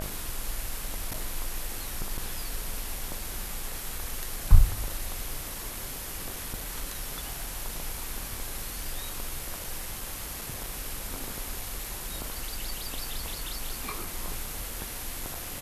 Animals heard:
Erckel's Francolin, Eurasian Skylark, Hawaii Amakihi